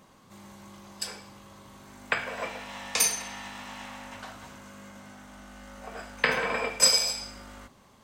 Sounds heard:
coffee machine, cutlery dishes